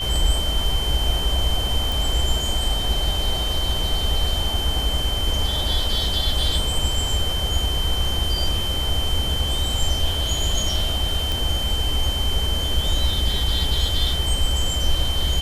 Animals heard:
Black-capped Chickadee, Ovenbird, Yellow-bellied Flycatcher